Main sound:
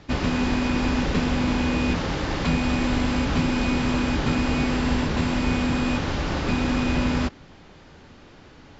slide rail